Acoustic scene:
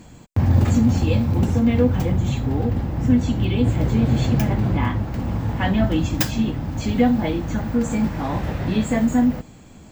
bus